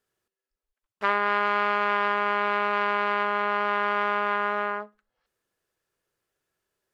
Trumpet - Gsharp3
Part of the Good-sounds dataset of monophonic instrumental sounds.
instrument::trumpet
note::Gsharp
octave::3
midi note::44
good-sounds-id::2825
Gsharp3, single-note, neumann-U87, good-sounds, multisample, trumpet